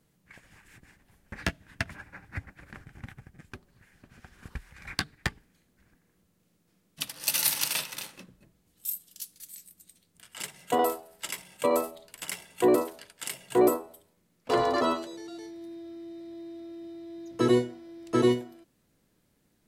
General slot play on Japanese Slot Machine. Tascam D-100
Slot, Yamasa